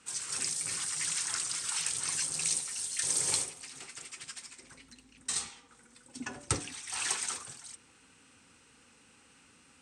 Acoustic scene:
kitchen